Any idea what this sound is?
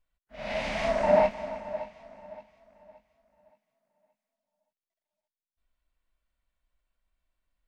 electronic synth made with Massive by Voodoom Production